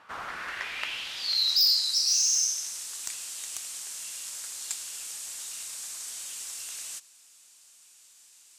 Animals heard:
Black-throated Blue Warbler, Red-eyed Vireo